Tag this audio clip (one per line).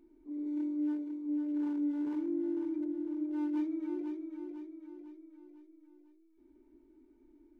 flutes
mellow
feedback
native
chill